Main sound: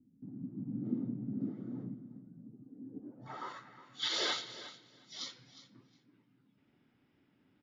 sniff